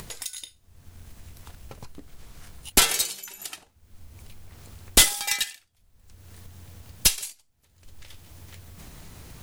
breaking glass (4x)
Recorded with H4 in garage. Plate glass broken with hammer
glass, crash